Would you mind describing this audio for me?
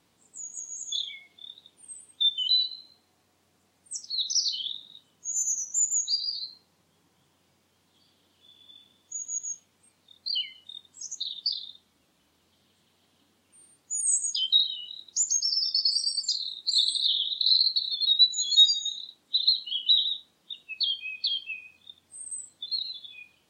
filtered sound bird 1
Edited from a sound that I uploaded recently. I removed the sound of something tapping the microphone. Sound of birds in a forest. recorded with a phone and edited in audacity.